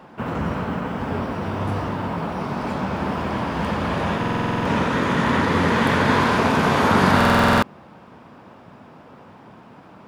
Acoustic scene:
street